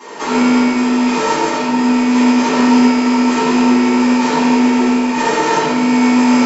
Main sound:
slide rail